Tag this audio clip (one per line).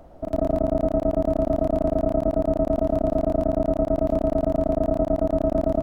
dialogue
high
text
video
blip
voice
games
sample
game